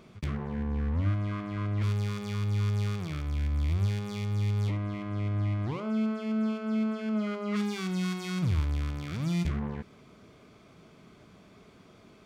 bend bass174
game, hit, digital, music, sample, loop, video, sounds, synthesizer, chords, drum, synth, 8-bit, samples, melody, drums, awesome, loops